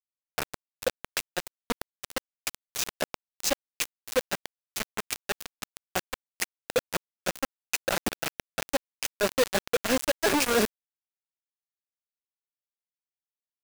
Strange vocal beat. Hope there is something usable in there.. - all done with my vocals, no processing.